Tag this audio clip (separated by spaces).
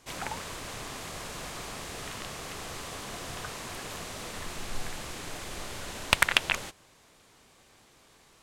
stone quarry waterfall near rocks falling smash